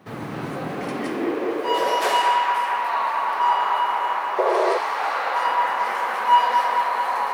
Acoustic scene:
subway station